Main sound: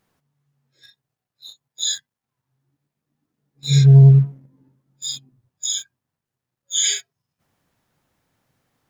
sniff